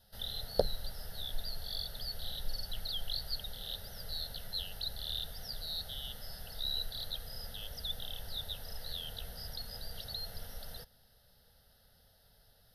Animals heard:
Eurasian Skylark